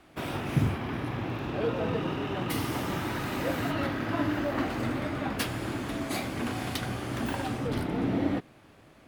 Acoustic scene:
street